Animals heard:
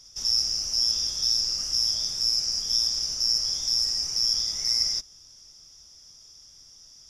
Black-faced Antthrush, Hauxwell's Thrush, Piratic Flycatcher